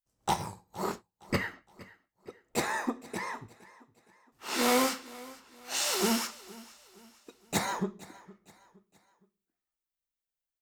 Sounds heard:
cough, respiratory sounds